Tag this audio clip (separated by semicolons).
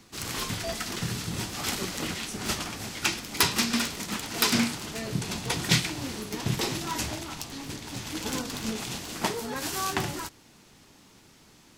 aldi; beep; berlin; buying; cashier; field-recording; foodstuffs; groceries; people; shopping; store; supermarket; talking; trolley; voices